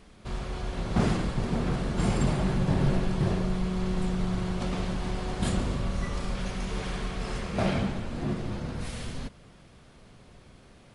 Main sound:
speech